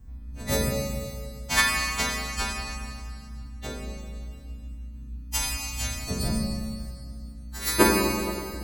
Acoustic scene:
kitchen